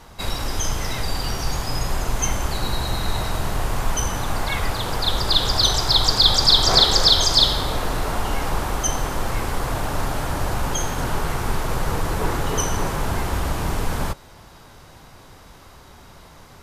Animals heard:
Ovenbird, Red-breasted Nuthatch, Rose-breasted Grosbeak, Winter Wren